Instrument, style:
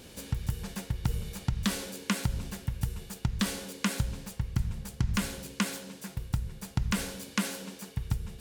drum kit, rock